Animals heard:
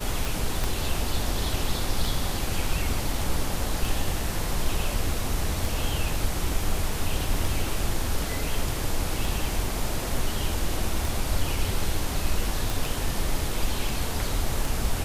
Ovenbird, Red-eyed Vireo